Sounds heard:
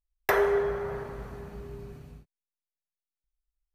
dishes and pots and pans, domestic sounds and home sounds